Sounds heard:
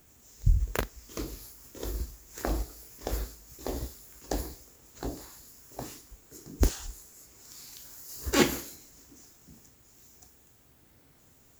footsteps